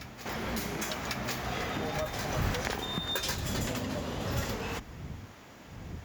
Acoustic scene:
restaurant